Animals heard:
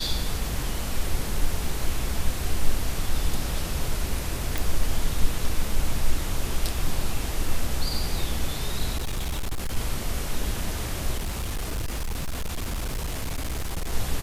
Eastern Wood pewee, Ovenbird